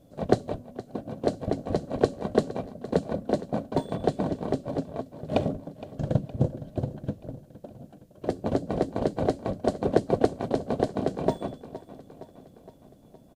antique typewriter
80 year old Remington, microphone a bit from typewriter